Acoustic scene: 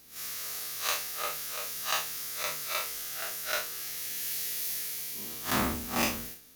kitchen